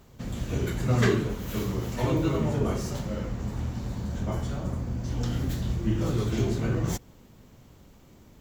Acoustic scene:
restaurant